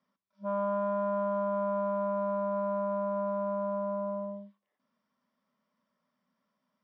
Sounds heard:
wind instrument and woodwind instrument, musical instrument, music